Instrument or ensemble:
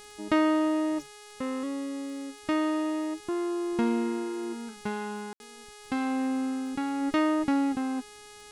acoustic guitar